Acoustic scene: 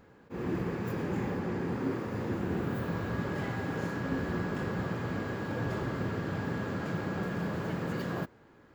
subway